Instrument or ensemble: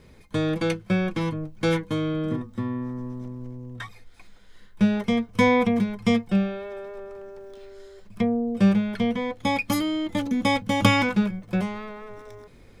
acoustic guitar